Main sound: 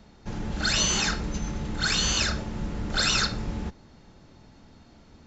slide rail